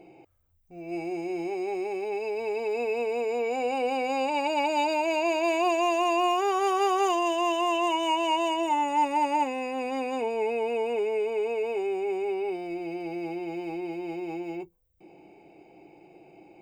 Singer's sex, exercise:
male, scales